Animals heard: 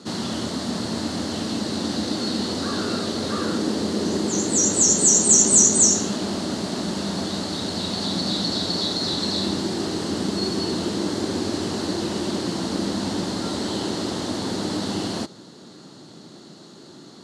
American Crow, Black-and-white Warbler, Black-throated Green Warbler, Ovenbird, Red-eyed Vireo